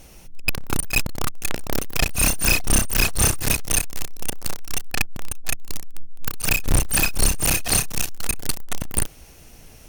There's been a breach in the hackframe. Prepare to launch diagnostic security mi55iles.
abstract, breach, buzz, click, crunchy, diagnostics, digital, distorted, droid, electric, electronic, fold, future, generate, glitch, glitchmachine, hack, interface, machine, noise, robobrain, robotic, sci-fi, sfx, sound-design, sounddesign, sound-effect, soundeffect, strange, telemetry